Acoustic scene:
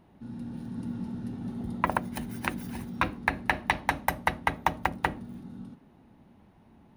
kitchen